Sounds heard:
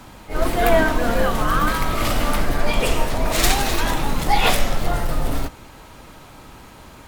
sneeze, respiratory sounds